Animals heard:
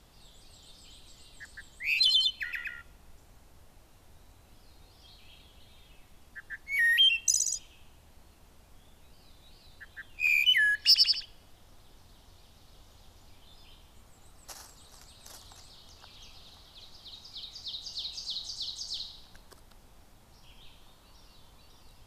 Black-and-white Warbler, Ovenbird, Red-eyed Vireo, Veery, Wood Thrush